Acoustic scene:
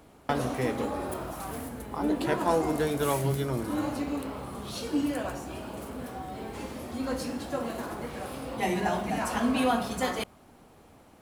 cafe